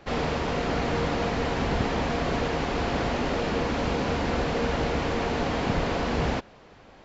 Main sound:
fan